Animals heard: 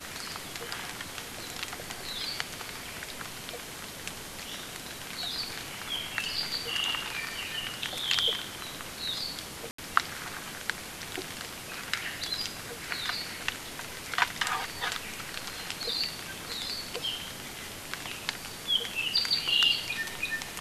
Apapane, Hawaii Akepa